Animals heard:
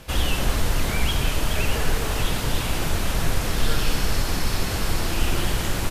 Pine Warbler, Red-eyed Vireo, Scarlet Tanager